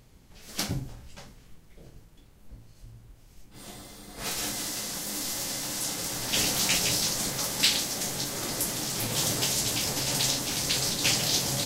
Taking a shower yesterday morning. Getting wet, rubbing in shampoo/soap, showering it off with a brush.
Recorded with Zoom H2. Edited with Audacity.